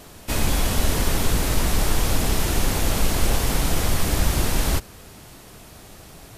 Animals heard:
Hermit Thrush